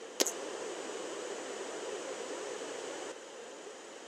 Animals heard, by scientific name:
Thyreonotus corsicus